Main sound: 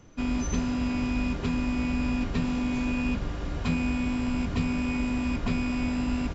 slide rail